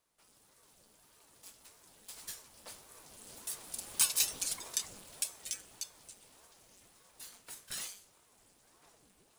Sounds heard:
cutlery dishes, running water